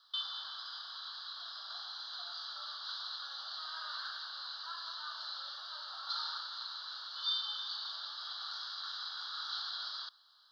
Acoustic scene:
subway station